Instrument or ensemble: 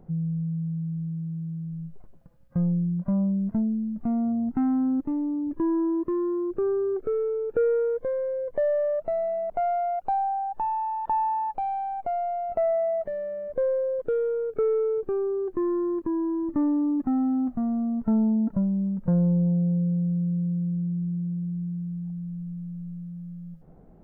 electric guitar